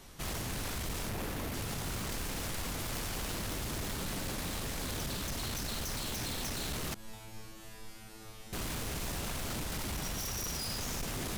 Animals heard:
Black-throated Green Warbler, Ovenbird